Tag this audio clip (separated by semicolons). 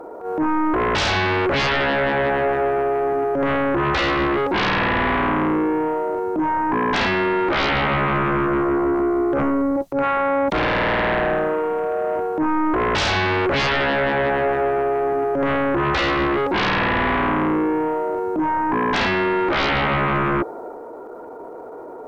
lo-fi; sample; loops; melody; loop; Epiano; piano